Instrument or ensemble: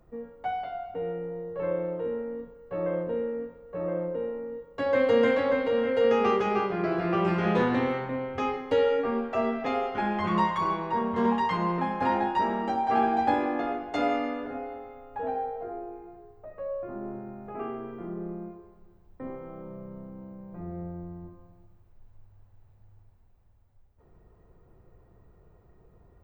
solo piano